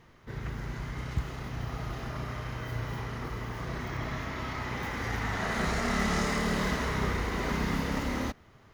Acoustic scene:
residential area